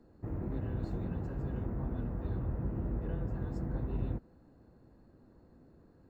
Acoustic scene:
car